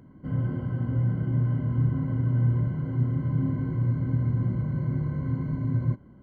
Dark Ambient 024
soundscape, terror, atmo, ambience, tenebroso, film